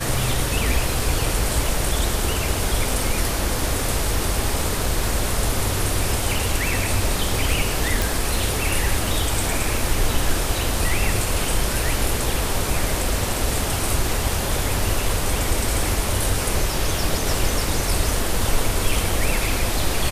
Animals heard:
Black-headed Grosbeak, Yellow-rumped Warbler